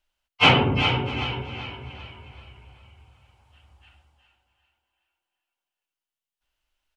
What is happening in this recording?
Horror Stinger 6
This stinger is best suited to horror contexts.
It could be used to support an anxiety inducing occurrence.
Low-frequency rumble and mid-frequency echoey metallic stab.
Designed sound effect.
Recording made with a contact microphone.
anxiety, danger, eerie, killer, metallic, scare, scary, stab, stinger, threat, unsettling